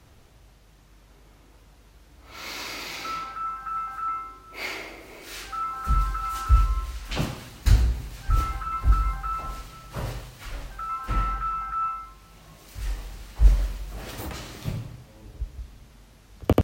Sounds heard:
footsteps, phone ringing